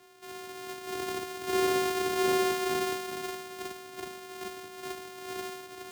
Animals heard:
Screaming Piha